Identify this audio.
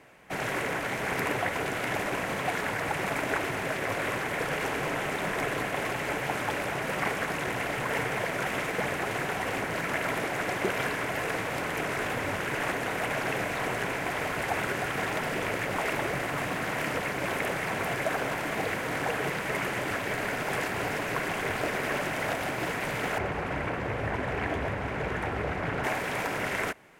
Waterfall recorded close to the water.
tangara, bird, belo-horizonte, morning, river, cachoeiras, nature, rural, minas-gerais, brasil, field-recording, stream, rio-acima, birds, water, forest, brazil, countryside, waterfall